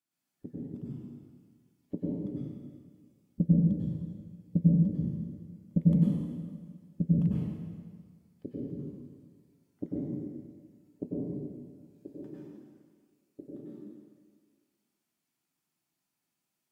Wobble with plastic (similar with pasteboard)
board, wobble, agaxly, plastic, piece